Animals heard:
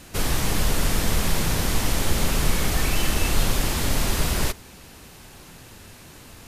Dark-eyed Junco, Swainson's Thrush